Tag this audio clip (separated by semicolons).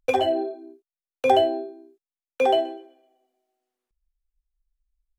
prompt; game; notifier; cartoon; message